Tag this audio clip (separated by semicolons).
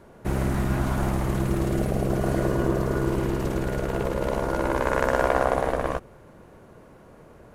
chopper; field; recording; snow